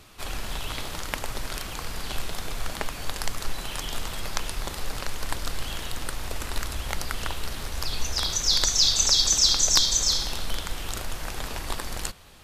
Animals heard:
Eastern Wood pewee, Ovenbird, Red-eyed Vireo